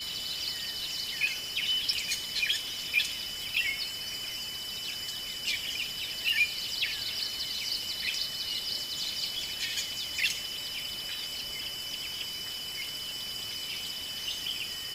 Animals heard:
Fork-tailed Drongo